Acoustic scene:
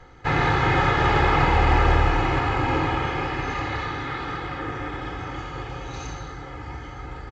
street